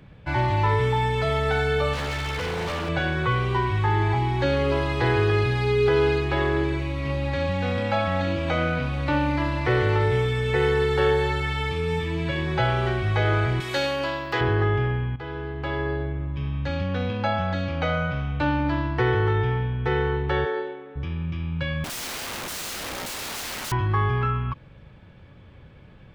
sexy funk + strings & piano
It starts as sexy funk, turns into sad piano, and goes back to a mixture of both. Is this something people crave for? I don't know.
This is a part of a song from a soundtrack (51 songs, 2+ hours of music) I made to The Legend of Zelda - Ocarina of Time. Yes, that game already has a soundtrack, but I made a new one.